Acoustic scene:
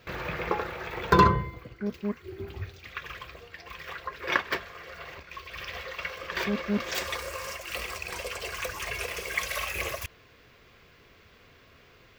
kitchen